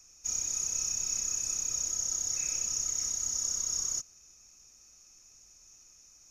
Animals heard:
Black-faced Antthrush, Gray-fronted Dove, Great Antshrike, unidentified bird